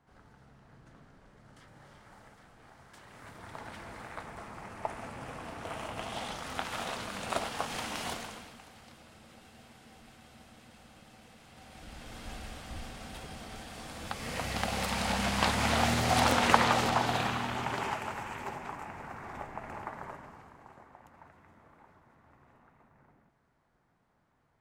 08 hn carupgravel2
Van pulls up on gravel, stops, drives off. Wet gravel.